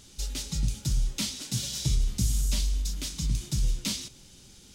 Synths & Amen Break 2 - (90bpm)
Pack: Amen Drum kit by VEXST
Synth Loop 7 - (90bpm)
Synth Loop 6 - (90bpm)